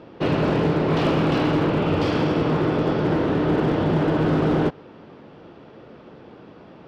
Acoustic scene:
subway station